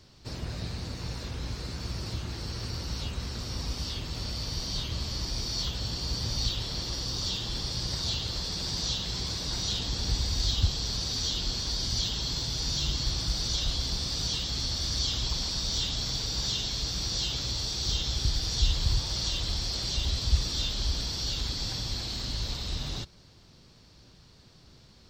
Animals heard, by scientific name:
Neotibicen pruinosus